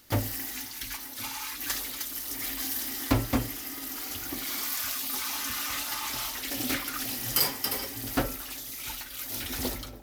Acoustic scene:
kitchen